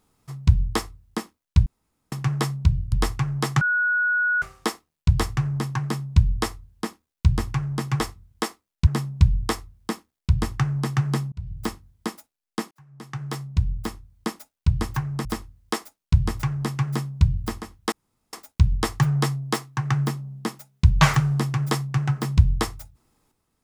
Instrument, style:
drum kit, afrocuban